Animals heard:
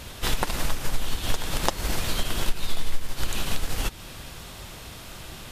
Red-eyed Vireo